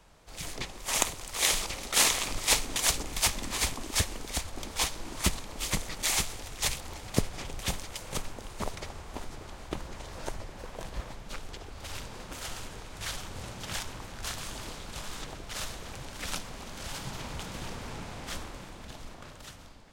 Running, on path through forest, dirt ground, leaves, footsteps, NOTL, 2011
On dirt path with leaves in forest, running, Niagara-on-the-Lake (2011). Sony M10.
footsteps, forest, running